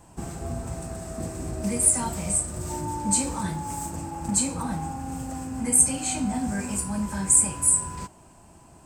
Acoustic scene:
subway